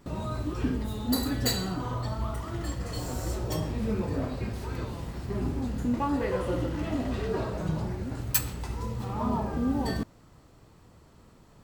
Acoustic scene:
restaurant